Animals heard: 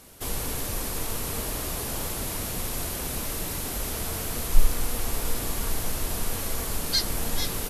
Hawaii Amakihi